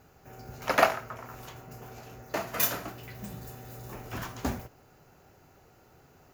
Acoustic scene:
kitchen